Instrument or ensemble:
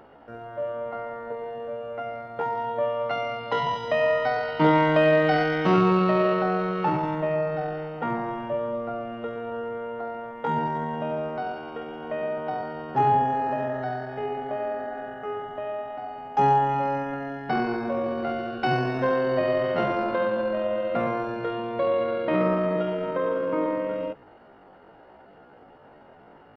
solo piano